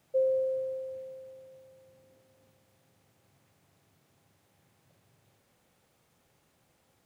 I sampled a Kalimba with two RHØDE NT5 into an EDIROL UA-25. Actually Stereo, because i couldn't decide wich Mic I should use...
african, c, kalimba, nature, note, pitch, short, sound, unprocessed